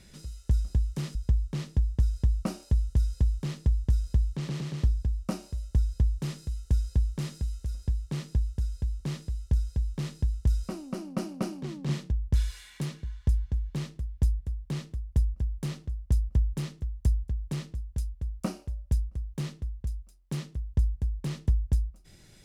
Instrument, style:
drum kit, rock